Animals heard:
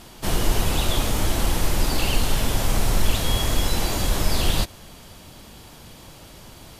Hermit Thrush, Ovenbird, Red-eyed Vireo